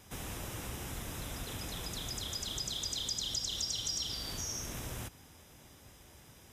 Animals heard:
Black-throated Green Warbler, Ovenbird